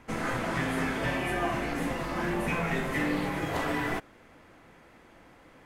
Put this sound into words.
Walking through a games arcade in Margate in late September
arcade, Field-Recording, games, margate, seaside, Stereo